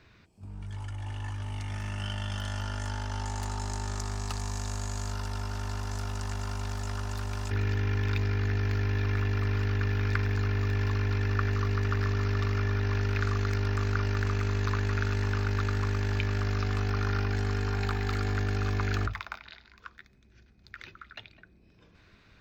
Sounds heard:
coffee machine